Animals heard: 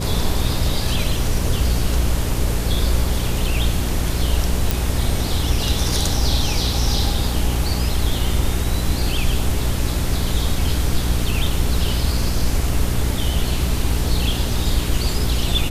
Black-throated Blue Warbler, Eastern Wood pewee, Ovenbird, Red-eyed Vireo